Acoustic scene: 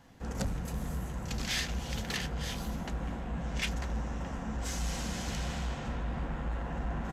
residential area